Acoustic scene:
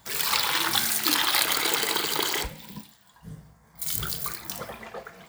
restroom